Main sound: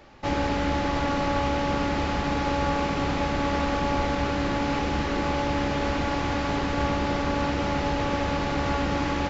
fan